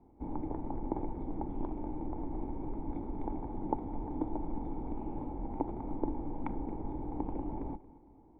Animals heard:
Ovenbird, Scarlet Tanager, Winter Wren